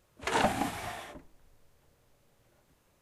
Wood Chest Slid.3
Recording of a small wooden chest being quickly dragged across the floor. Could probably double as a wooden drawer without casters being opened. Close mic'd.